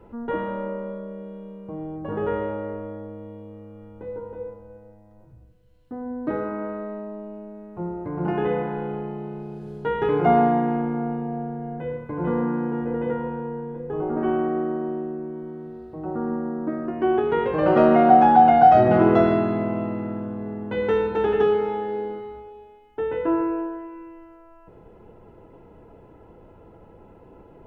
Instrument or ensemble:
solo piano